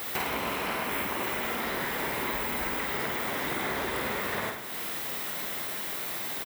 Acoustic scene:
park